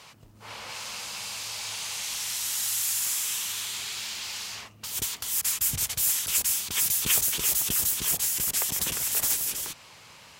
Dry Erase Fast
An eraser sliding across the chalk tray.
chalk-tray, eraser